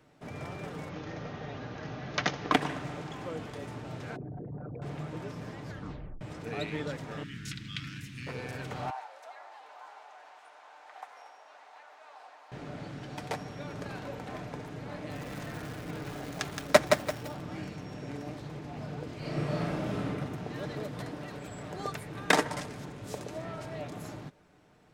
14 Street NYC Skater Amb Vox 1am FSP4824
This is an ambient recording of the late night crowd of kids at 14th street Unions Square NYC. It's where the market usually is during the day. There is some traffic present but it's mostly about the voices and energy of teens. You can hear the clack and roll of skate boards, voices and gritty near by footsteps. The file contains walla quality voices and up close stuff that you can understand. It is a tad left heavy so you may have to adjust if you are using it for stereo.
voices, vox